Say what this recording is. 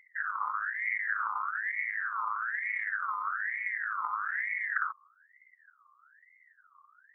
hidrofon test cacat
this is a home-made quick hydrophone test which kinda failed. next up: piezo!
test, mineral, oil, hydrophone